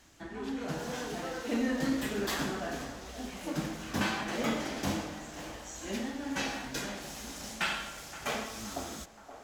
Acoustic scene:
crowded indoor